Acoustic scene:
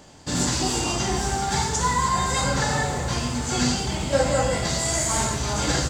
restaurant